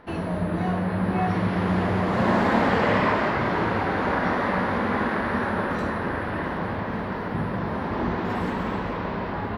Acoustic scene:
elevator